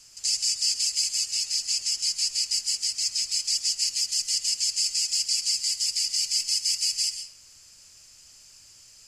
Cicada on tree, recorded in Corsica
insects, animals